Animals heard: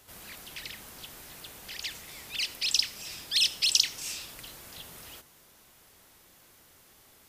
White-browed Sparrow-Weaver